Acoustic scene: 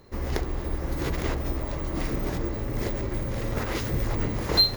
bus